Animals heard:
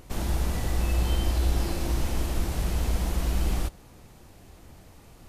Black-throated Blue Warbler, Hermit Thrush, Red-breasted Nuthatch